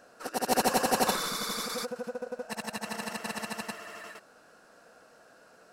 weirdsci-finoise
A weird, Sci-Fi based noise.
Tags:
edited sci-fi science scifi weird space fiction futuristic sci fi science-fiction machine electromechanics alien future horror another-planet life planet undiscovered mystery
alien, another-planet, edited, electromechanics, fi, fiction, future, futuristic, horror, life, machine, mystery, planet, sci, science, science-fiction, sci-fi, scifi, space, undiscovered, weird